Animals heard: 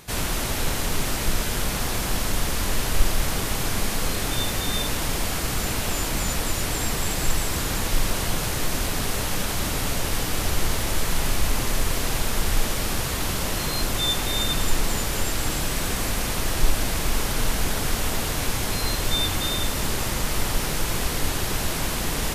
Golden-crowned Kinglet, Mountain Chickadee